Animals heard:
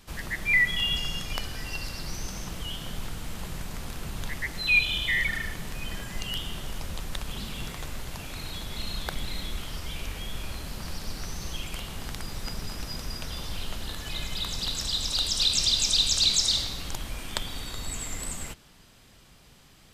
Bay-breasted Warbler, Black-throated Blue Warbler, Ovenbird, Red-eyed Vireo, Veery, Wood Thrush, Yellow-rumped Warbler